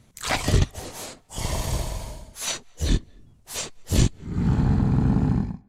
A monster voice sound to be used in horror games. Useful for all kind of medium sized monsters and other evil creatures.
fear, horror, video-game, scary, games, voice, rpg, epic, gamedev, indiegamedev, frightful, videogames, terrifying, frightening, game, gamedeveloping, monster, gaming, indiedev, sfx, fantasy